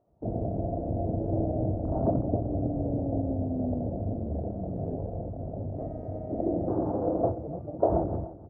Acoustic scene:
bus